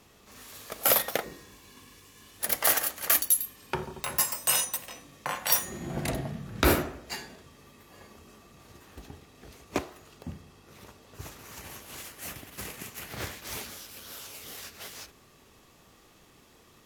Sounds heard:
cutlery dishes, wardrobe drawer open close